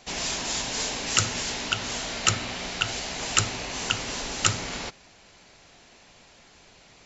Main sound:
valve